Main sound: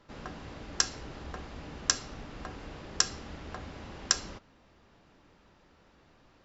valve